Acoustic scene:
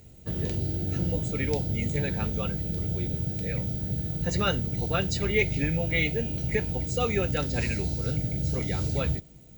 car